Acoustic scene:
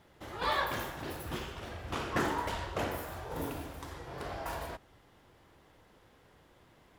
restaurant